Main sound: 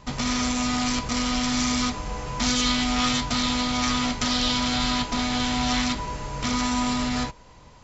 slide rail